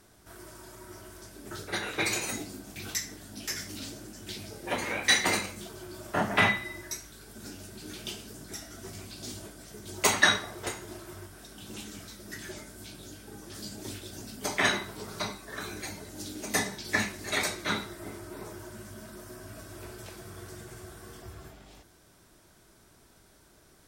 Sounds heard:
cutlery dishes, running water